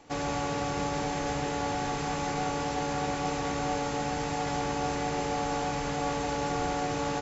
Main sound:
fan